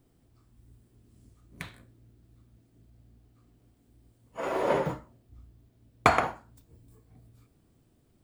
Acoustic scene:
kitchen